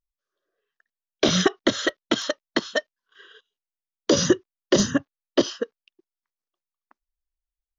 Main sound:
cough